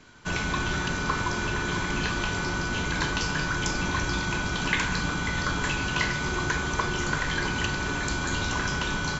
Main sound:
pump